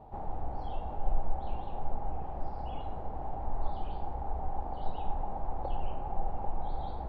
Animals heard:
Red-eyed Vireo